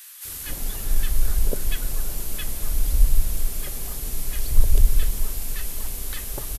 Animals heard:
Erckel's Francolin